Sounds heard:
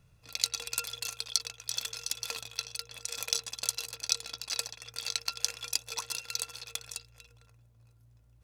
liquid